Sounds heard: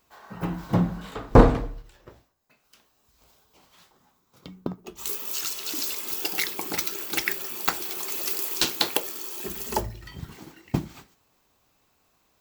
door open close, footsteps, running water